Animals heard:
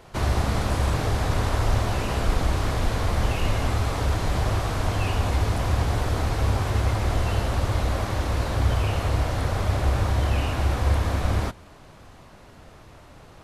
Baltimore Oriole